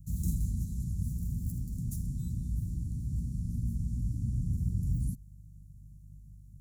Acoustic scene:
subway station